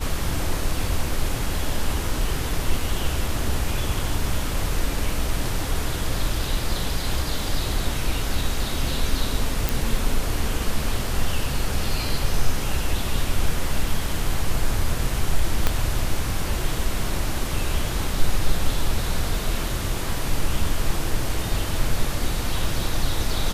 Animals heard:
Black-throated Blue Warbler, Ovenbird